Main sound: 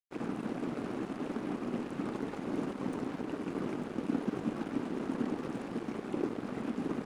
stream or river